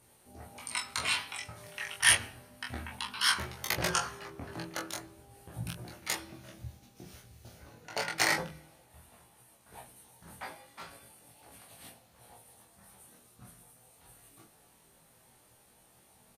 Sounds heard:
door open close, footsteps